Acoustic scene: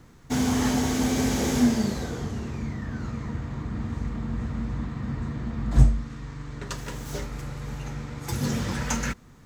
restroom